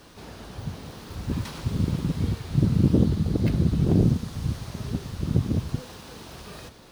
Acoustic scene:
residential area